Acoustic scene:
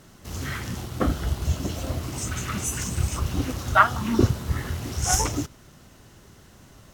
subway